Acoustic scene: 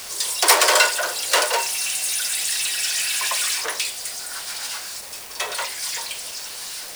kitchen